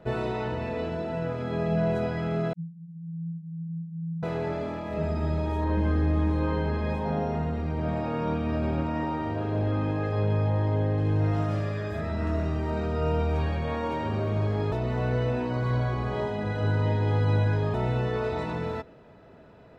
Some organ music